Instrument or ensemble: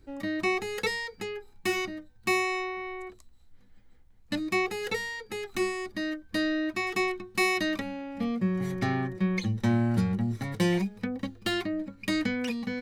acoustic guitar